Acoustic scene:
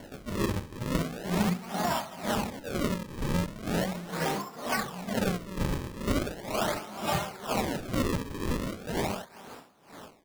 crowded indoor